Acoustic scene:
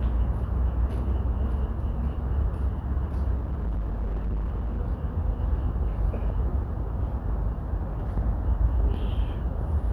park